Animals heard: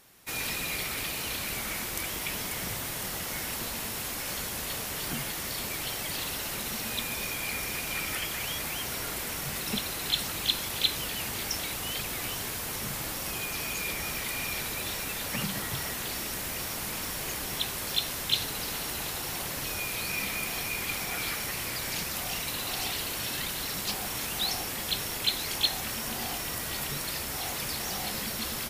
Gray-backed Camaroptera